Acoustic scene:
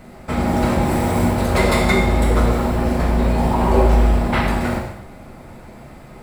restaurant